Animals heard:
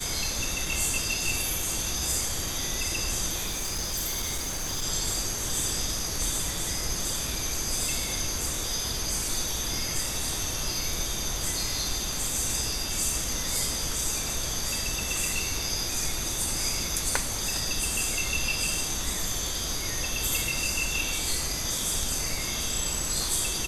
Hauxwell's Thrush, unidentified bird